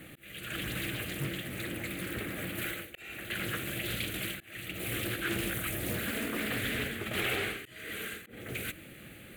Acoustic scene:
kitchen